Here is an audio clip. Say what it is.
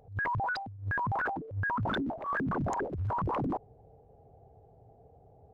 Another rhythmic sound turned chaotic. Only very narrow settings combinations are stable and produce rhythmic sounds, a minor tweak quickly turns those into bleep chaos.
Created with a feedback loop in Ableton Live.
The pack description contains the explanation of how the sounds where created.
beep, bleep, broken, chaos, circuit-bent, feedback, Frequency-shifter, pitch-tracking, rhythmic